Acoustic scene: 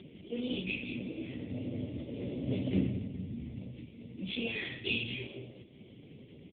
elevator